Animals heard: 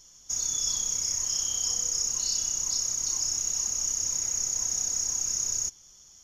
Black-spotted Bare-eye, Black-tailed Trogon, Gray-fronted Dove, Great Antshrike